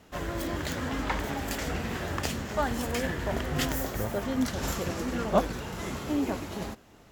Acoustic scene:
crowded indoor